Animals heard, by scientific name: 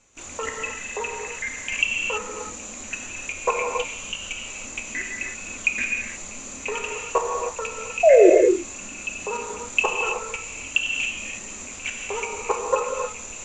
Boana faber, Leptodactylus latrans, Sphaenorhynchus surdus